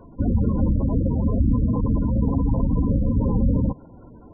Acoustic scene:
bus